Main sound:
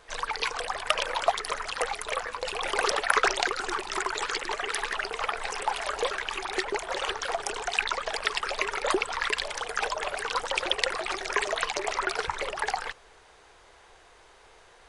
stream or river